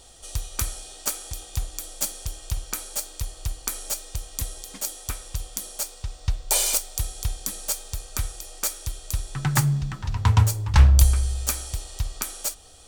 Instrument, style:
drum kit, latin